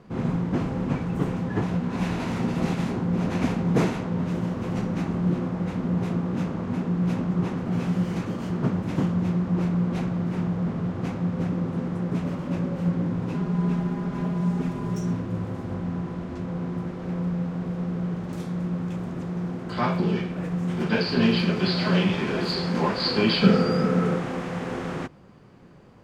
Riding the Green Line T from Kenmore to Copley.Recorded using 2 omni's spaced 1 foot apart.
mbta, subway, t, stereo, field-recording, train, boston